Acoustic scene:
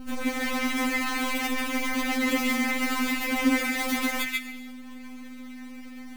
residential area